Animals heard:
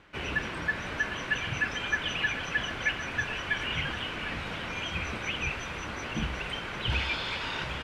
Red-fronted Tinkerbird